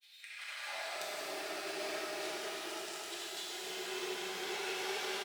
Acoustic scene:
kitchen